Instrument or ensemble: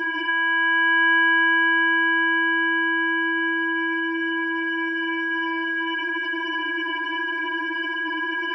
fm piano